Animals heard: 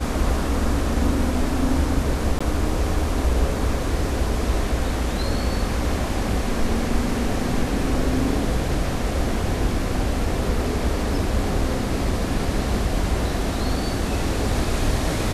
unidentified bird